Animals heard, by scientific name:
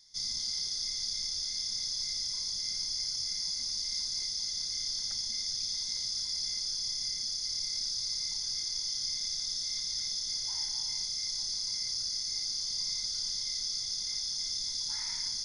Boana albopunctata